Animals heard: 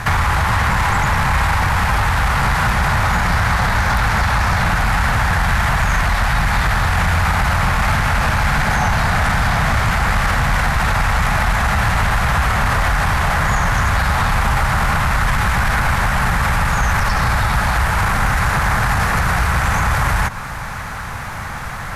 Black-capped Chickadee